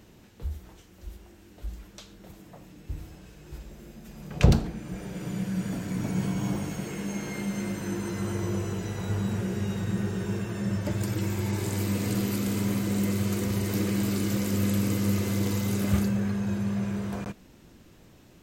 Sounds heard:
door open close, footsteps, running water